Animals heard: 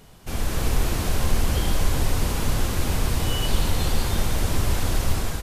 Hermit Thrush, Red-eyed Vireo